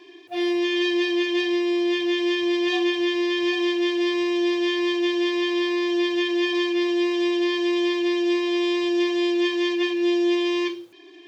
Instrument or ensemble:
baroque alto recorder